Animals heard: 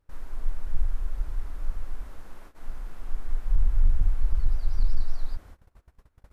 Yellow-rumped Warbler